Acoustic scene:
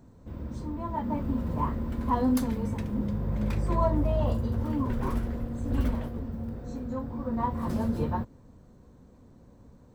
bus